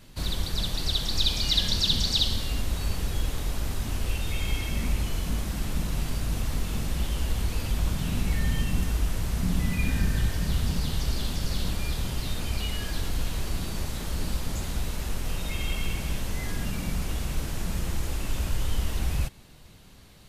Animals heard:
Eastern Wood pewee, Hermit Thrush, Ovenbird, Wood Thrush